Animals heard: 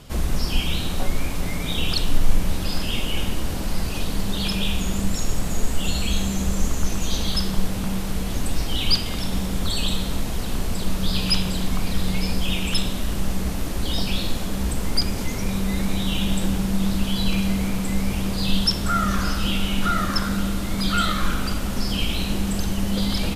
American Crow, Black-and-white Warbler, Black-capped Chickadee, Hairy Woodpecker, Ovenbird, Pine Warbler, Red-eyed Vireo, Tufted Titmouse